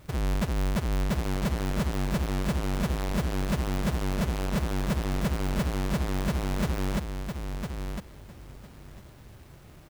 174-hardcore-techno-bassdrum-loop
1 distorted bassdrum loop, strange stereo?
bassdrum, distorted, hardcore-techno, gabber